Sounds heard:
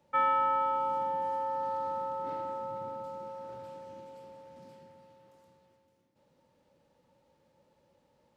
percussion, musical instrument, music